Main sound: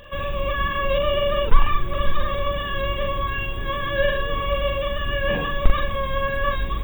mosquito